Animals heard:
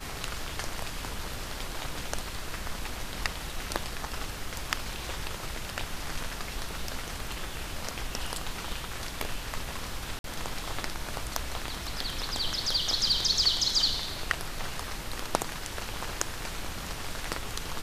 Ovenbird